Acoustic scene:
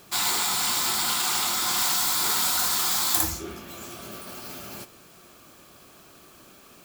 restroom